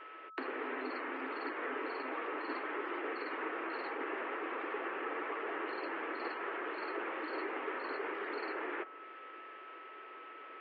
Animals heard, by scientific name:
Gryllus campestris